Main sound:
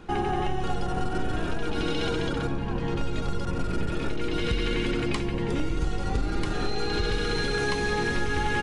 singing